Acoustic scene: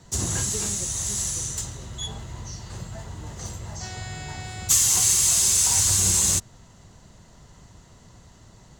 bus